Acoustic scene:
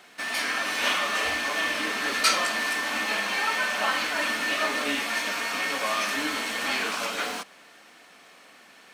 cafe